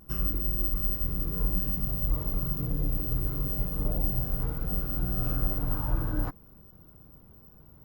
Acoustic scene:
elevator